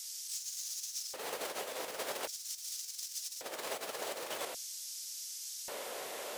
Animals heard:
Golden-crowned Kinglet, Western Tanager